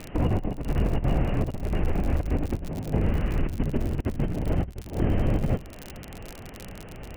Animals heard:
Yellow Warbler